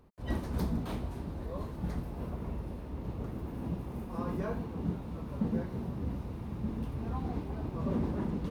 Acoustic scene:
subway